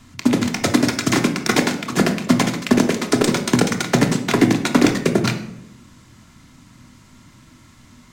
This is a digital mastered single horse galopp.
run, gallop, horse, Galopp